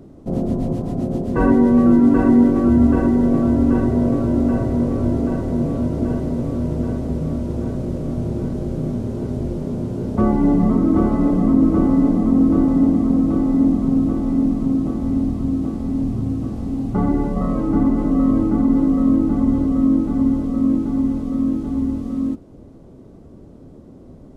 YZ7tomisssomebody
beauty, feelings, longing, mode, sad